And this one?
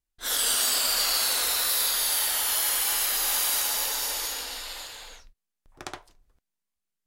Balloon inflating while straining it. Recorded with Zoom H4